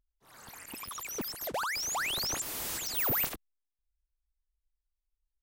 Attack Zound-172
Strange electronic interference from outer space. This sound was created using the Waldorf Attack VSTi within Cubase SX.
electronic, soundeffect